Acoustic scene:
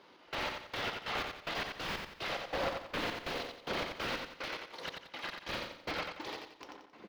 kitchen